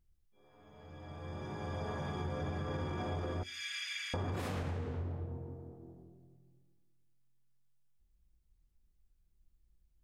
Robo Walk 01E
Orchestral suspense cluster using various instruments in a crescendo fashion.